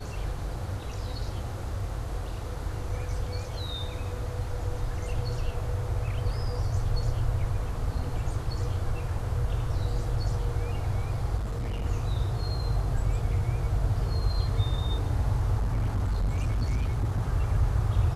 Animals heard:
Black-capped Chickadee, Gray Catbird, Red-winged Blackbird, Tufted Titmouse